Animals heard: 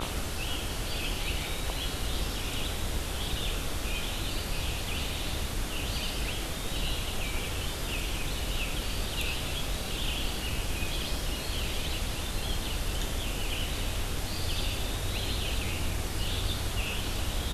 Eastern Wood-Pewee, Red-eyed Vireo